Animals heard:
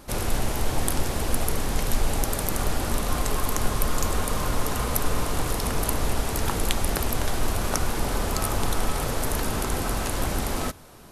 Canada Goose